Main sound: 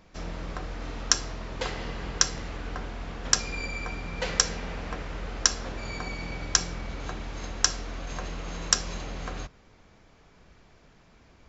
valve